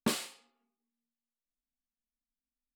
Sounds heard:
snare drum, drum, percussion, musical instrument, music